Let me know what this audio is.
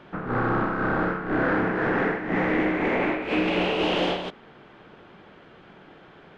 Wobbling Noises
A wobbly sci-fi soundscape. I hope you like it!
If you want, you can always buy me a coffee. Thanks!